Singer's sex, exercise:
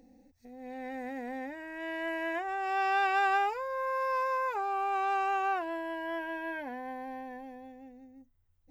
male, arpeggios